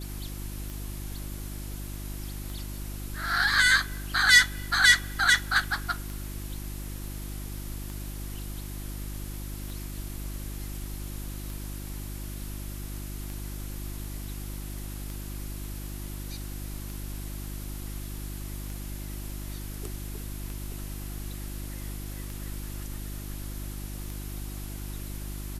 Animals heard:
Erckel's Francolin, Hawaii Amakihi, House Finch